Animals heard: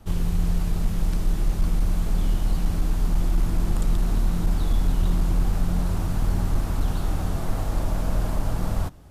Blue-headed Vireo